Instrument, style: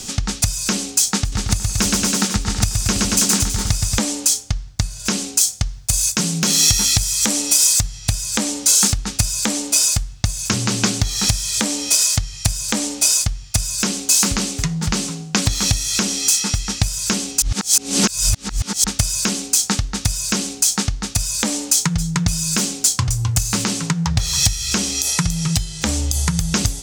drum kit, jazz